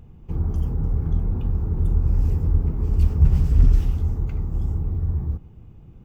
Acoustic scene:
car